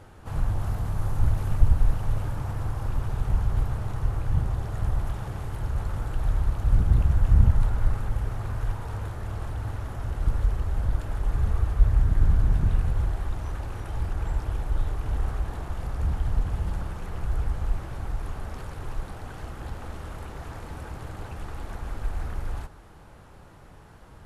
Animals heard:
Song Sparrow